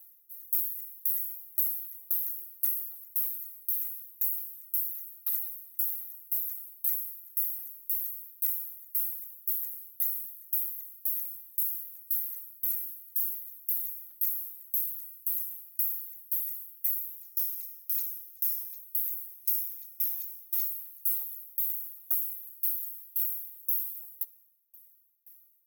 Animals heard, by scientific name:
Pycnogaster jugicola